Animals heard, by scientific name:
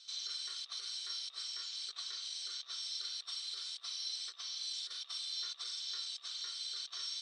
Boana faber